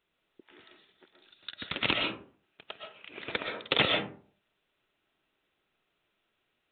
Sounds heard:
telephone, alarm